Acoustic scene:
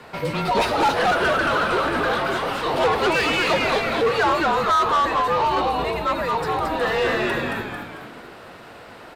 crowded indoor